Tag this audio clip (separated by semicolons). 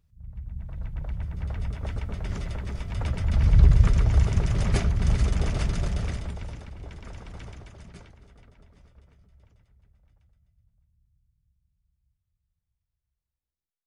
Earth-tremor-indoors; Earth-tremor-inside-house; Earth-tremor-interior